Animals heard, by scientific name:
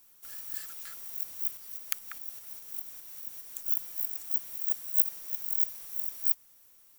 Metrioptera saussuriana